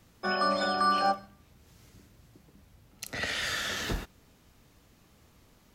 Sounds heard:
phone ringing